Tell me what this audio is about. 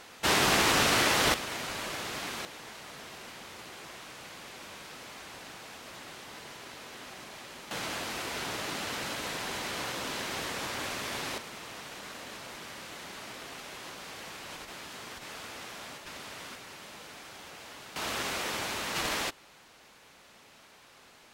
TV Static Morphagene Reel
Included on this Reel are 40 Splices of static, captured while scanning the VL, VF and UHF bands on an analog television set. Since the U.S. conversion to digital broadcast signals in 2009, these bands have been providing endless streams of noise for all to enjoy.
analog-broadcast, morphagene, static